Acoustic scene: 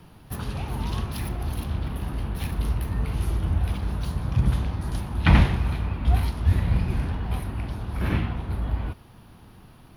park